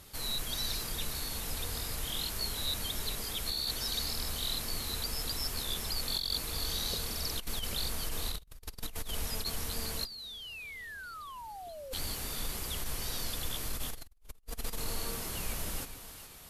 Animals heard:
Eurasian Skylark, Hawaii Amakihi